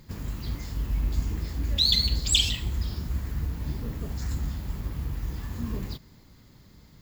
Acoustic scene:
park